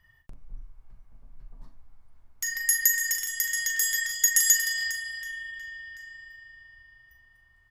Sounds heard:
bell